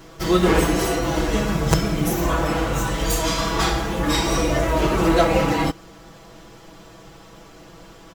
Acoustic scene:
restaurant